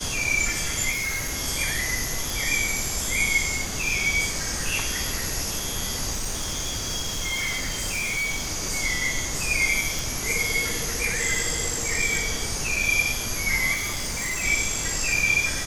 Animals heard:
Amazonian Grosbeak, Amazonian Motmot, Hauxwell's Thrush, Screaming Piha